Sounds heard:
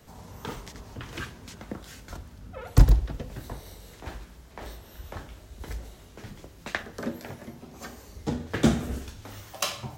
door open close, footsteps, light switch